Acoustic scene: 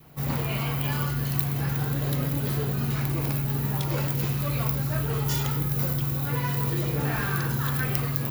restaurant